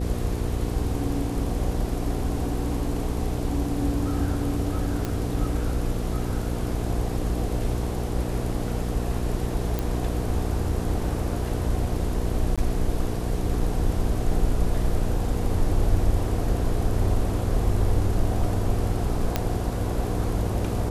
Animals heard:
American Crow